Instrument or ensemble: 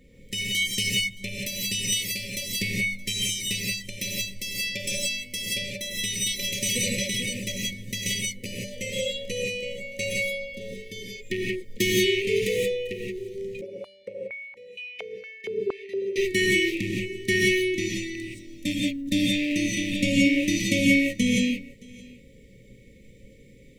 acoustic guitar